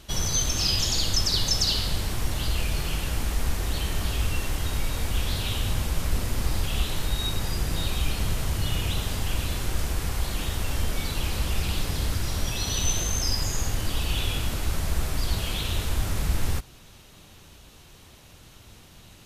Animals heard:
Black-throated Green Warbler, Hermit Thrush, Ovenbird, Red-eyed Vireo